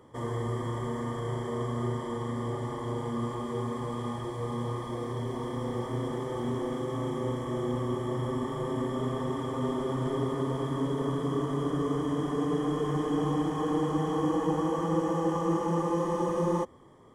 Strange Chant
My voice + paulstretch.
Recorded with Zoom H2. Edited with Audacity.
ambience, chant, cult, echo, male, mantra, om, vocal, voice, weird